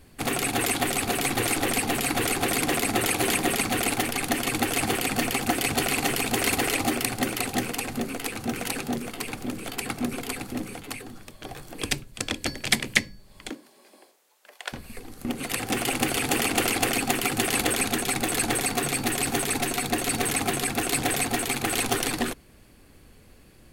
sewing machine field recording
mechanical, machinery, sewing, industrial, machine